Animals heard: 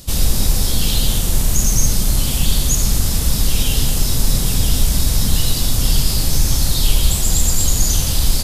Black-capped Chickadee, Black-throated Blue Warbler, Red-eyed Vireo